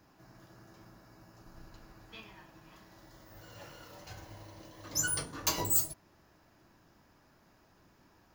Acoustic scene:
elevator